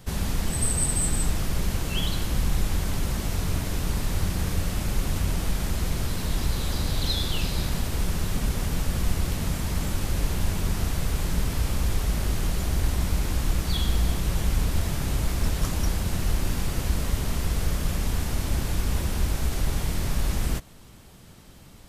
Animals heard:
Blue-headed Vireo, Golden-crowned Kinglet, Ovenbird